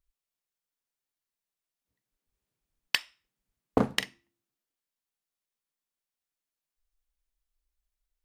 tapping with beer 1
Tapping with two beers.
Panska, Czech, PanskaCZ